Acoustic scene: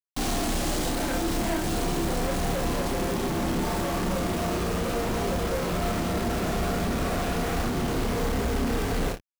subway